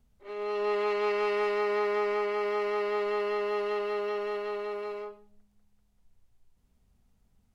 violin arco vib G#2
violin arco vibrato
violin, arco